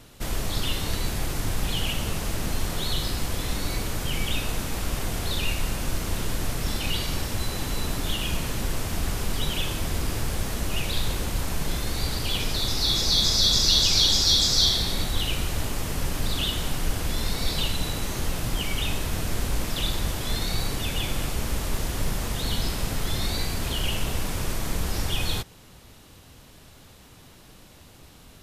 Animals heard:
Black-throated Green Warbler, Hermit Thrush, Ovenbird, Red-eyed Vireo